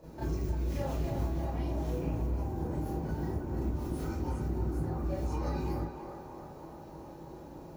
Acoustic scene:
car